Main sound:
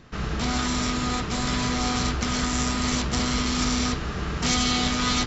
slide rail